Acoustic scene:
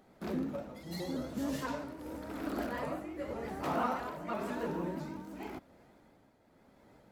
cafe